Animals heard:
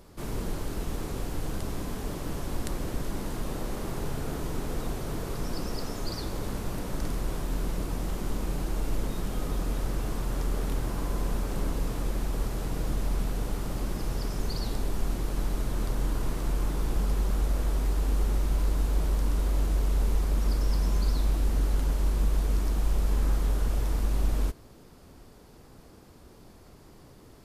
Hermit Thrush, Magnolia Warbler